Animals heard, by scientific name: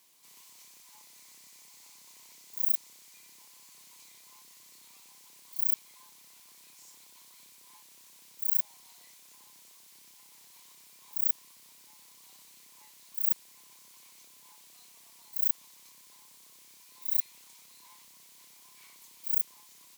Pterolepis spoliata